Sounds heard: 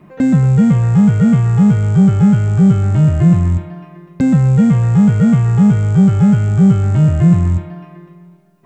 piano, keyboard (musical), musical instrument, music